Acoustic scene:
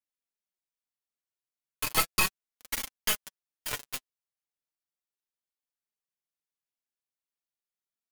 kitchen